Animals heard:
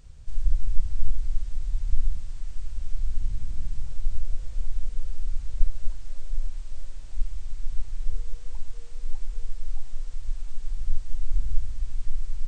Hawaiian Petrel